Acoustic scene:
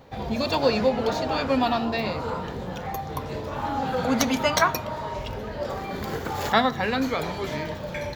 crowded indoor